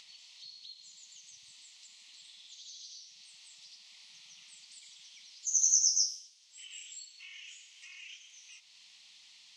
Birds In The Morning birds in the morning. Recorded in the Scottish Borders